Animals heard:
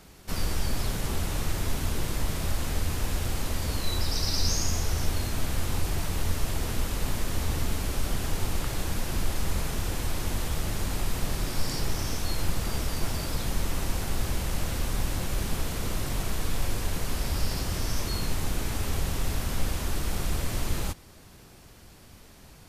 Black-throated Blue Warbler, Black-throated Green Warbler, Yellow-rumped Warbler